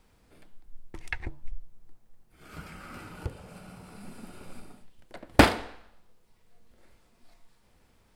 dragging a plastic bucket.
bucket, drag, plastic